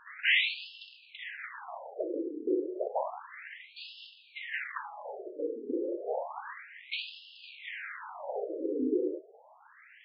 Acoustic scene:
cafe